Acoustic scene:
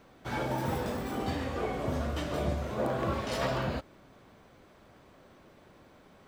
restaurant